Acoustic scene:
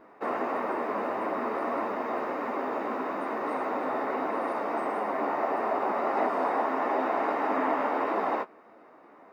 street